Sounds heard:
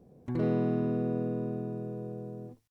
electric guitar, strum, guitar, plucked string instrument, musical instrument, music